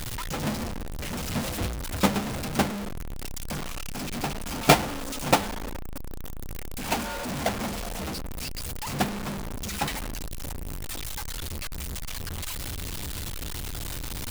soda cans in fridge
My handling soda cans in a fridge - picking up and setting down, pushing aside, bumping each other.
soda, can, cans